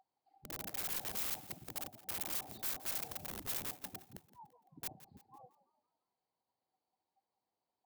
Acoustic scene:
park